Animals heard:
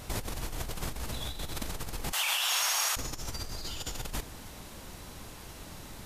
Black-throated Green Warbler, Red-eyed Vireo, Unknown